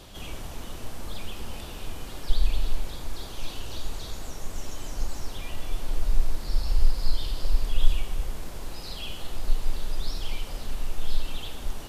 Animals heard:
Black-and-white Warbler, Ovenbird, Pine Warbler, Red-eyed Vireo, Winter Wren